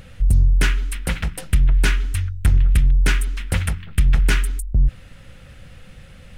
Drumloop A new age starts 1 break - 2 bar - 98 BPM (no swing)
groovy, breakbeat, break, drum-loop, beat